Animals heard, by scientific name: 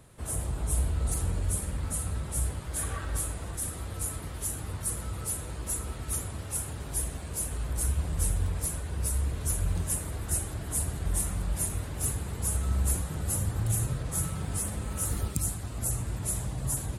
Yoyetta repetens